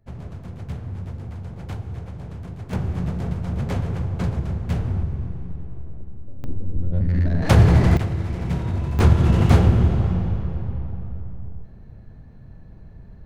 trailer build
A 12 sec trailer tension builder using plugins "Serum" and "Action Stikes".
I used a preset in Action Strikes and did a little bit of modifying.
With Serum I synthesized the sound from scratch using many of its parameters.
Trailer, ActionStrikes, Serum